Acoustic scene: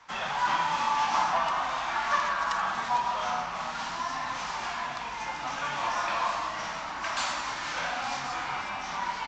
cafe